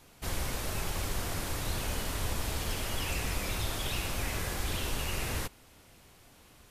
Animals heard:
Black-headed Grosbeak